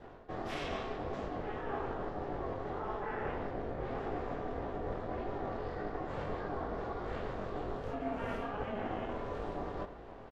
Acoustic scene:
crowded indoor